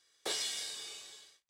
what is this
Sampled by Janne G:son Berg from his old 909. Cut up and organized by me.
Sampled in one session from my (now sold) 909.
/Janne G:son Berg 2005